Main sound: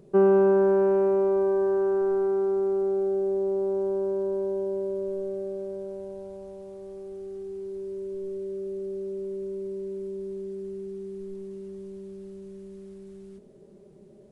piano